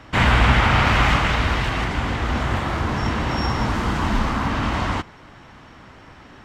Street Traffic
Ambient noise from the side of the road
passing-cars, field-recording, street